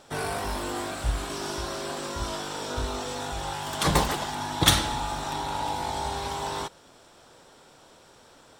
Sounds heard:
coffee machine, footsteps, window open close